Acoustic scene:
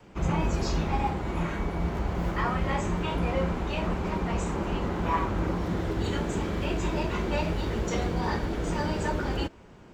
subway